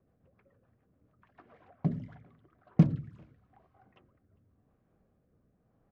Paddle In Rowboat
recorded at Schuyler Lake near Minden, Ontario
recorded on a SONY PCM D50 in XY pattern